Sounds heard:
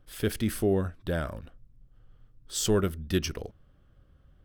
male speech and man speaking, speech, human voice